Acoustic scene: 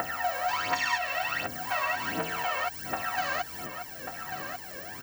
kitchen